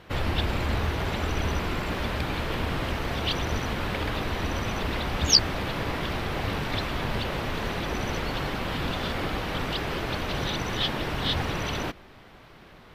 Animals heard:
Western Yellow Wagtail